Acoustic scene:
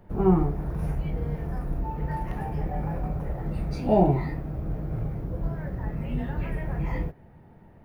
elevator